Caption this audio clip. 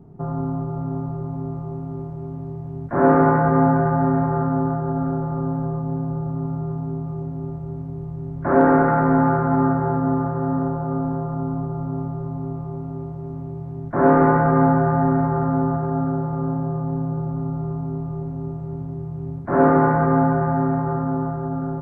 Creepy church bell
The sound of a church bell tolling in a church in Germany, recorded summer 2012.
Church-bell, Deep, Germany